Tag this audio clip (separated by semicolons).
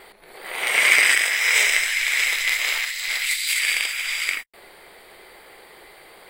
mouth; tooth; teeth; gnash